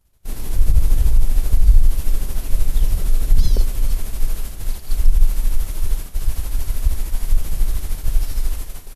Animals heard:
Eurasian Skylark, Hawaii Amakihi, Warbling White-eye